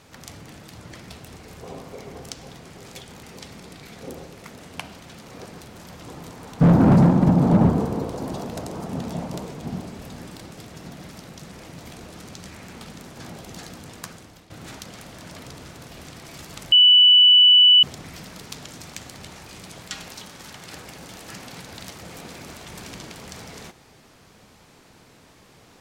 sound of a hailstorm, thunders etc/ una tormenta de granizo con truenos